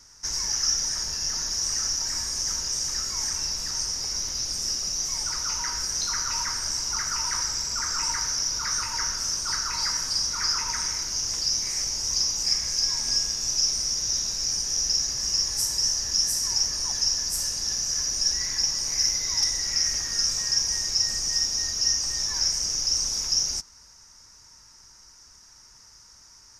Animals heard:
Barred Forest-Falcon, Black-faced Antthrush, Buff-throated Woodcreeper, Collared Trogon, Gray Antbird, Plain-winged Antshrike, Purple-throated Fruitcrow, Russet-backed Oropendola, Thrush-like Wren